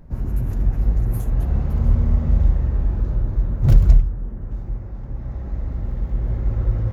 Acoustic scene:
car